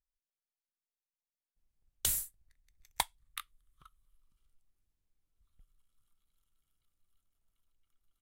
Can Open
Opening can with hand
open, soda, can, drink